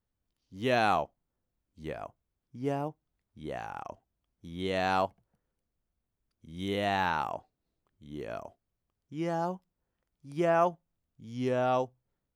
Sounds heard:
male speech and man speaking, speech, human voice